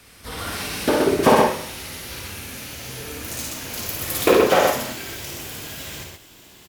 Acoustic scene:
restroom